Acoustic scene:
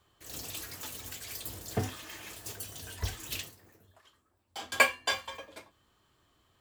kitchen